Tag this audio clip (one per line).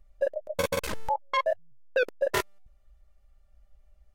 fm
nord
rhythm